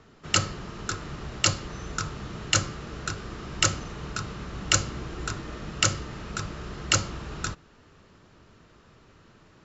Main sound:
valve